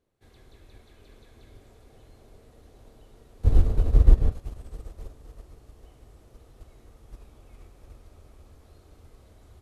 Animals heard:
Northern Cardinal